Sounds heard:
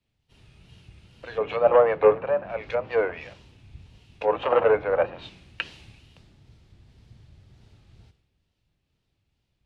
subway and metro and underground, rail transport, vehicle